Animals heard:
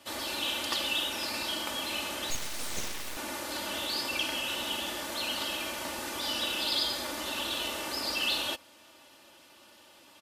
Red-eyed Vireo